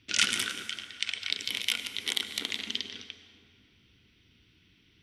A half-empty pill bottle hitting the floor and slowly rolling.
Recorded with Shure SM57.